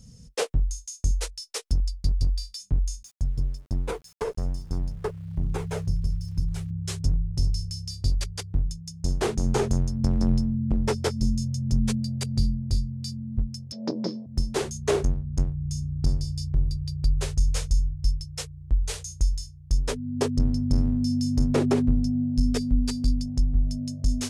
BCO - kirkkopuisto
An ambient, electronic atmosphere with warm chords and shimmering melodies.
ambient, dreamy, drone, electronic, evolving, experimental, pad, soundscape, space, synth